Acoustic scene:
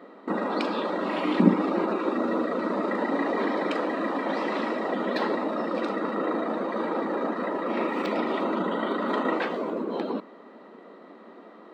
residential area